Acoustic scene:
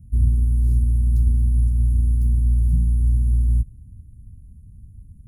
kitchen